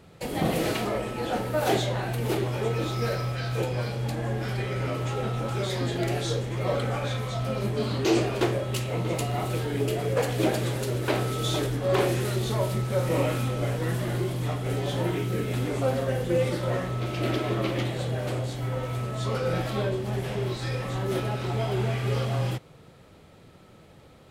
Fast Food restaurant3
Inside a American fast-food restaurant from seating area.
people, walla, atmosphere, white-noise, field-recording